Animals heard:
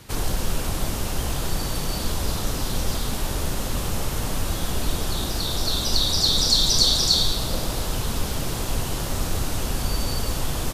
Black-throated Green Warbler, Ovenbird